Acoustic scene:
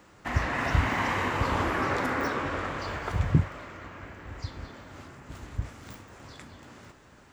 residential area